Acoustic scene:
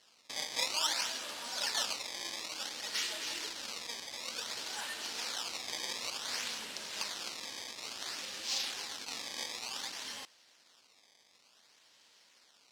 crowded indoor